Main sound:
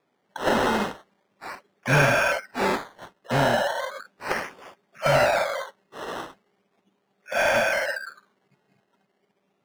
sniff